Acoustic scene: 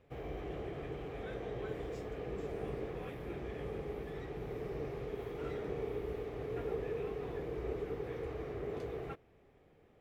subway